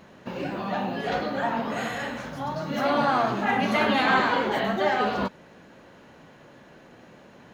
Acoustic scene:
crowded indoor